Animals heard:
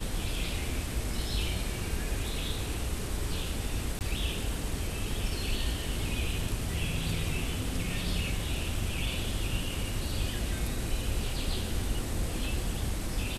Red-eyed Vireo, Scarlet Tanager, Wood Thrush